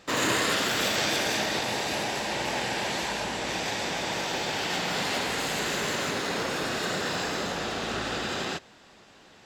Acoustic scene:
street